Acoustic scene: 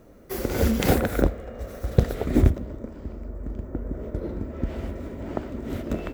elevator